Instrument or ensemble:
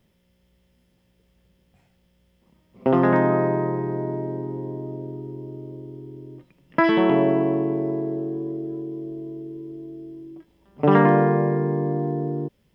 electric guitar